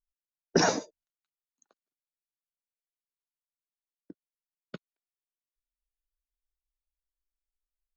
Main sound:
cough